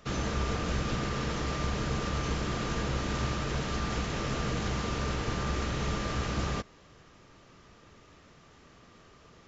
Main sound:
fan